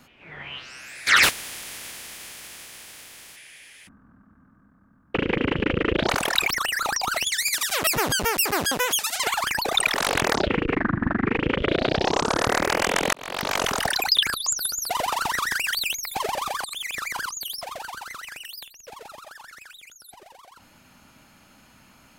Synplant fx 3
This sounds was made simply messing around with the Synplant plugin.
fx, plugin, synth, vst